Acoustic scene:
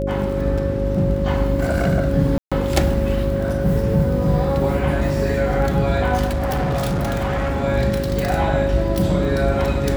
restaurant